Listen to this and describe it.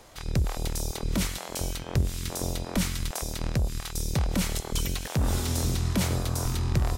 A small chunk of my newest Dub Stuff in perfect Loop Format.